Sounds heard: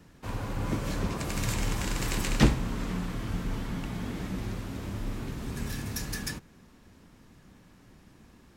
window open close